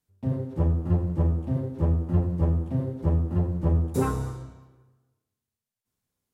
Enjoy the use of our sound effects in your own projects! Be creative and make a great project!
animation, background, background-sound, blasts, boom, cartoon, cinematic, comedian, comic, comical, droll, fairy, film, fun, funny, guns, hollywood, joke, joking, movie, odd, orchestral, peculiar, Rockets, shot, toon